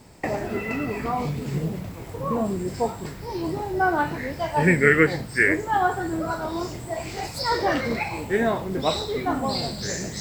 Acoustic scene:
park